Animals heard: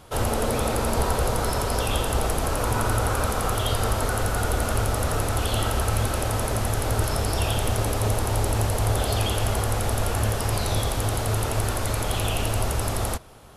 Red-eyed Vireo, Red-winged Blackbird